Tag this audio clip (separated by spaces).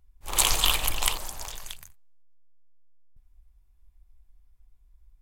bathroom cloth fabric onto poured